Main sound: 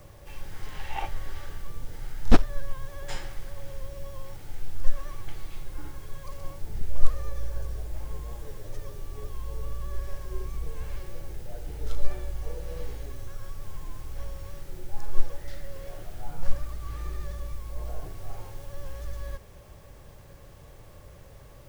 mosquito